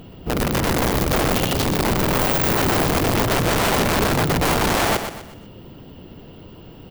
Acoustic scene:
subway